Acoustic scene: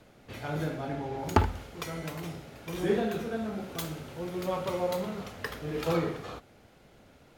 restaurant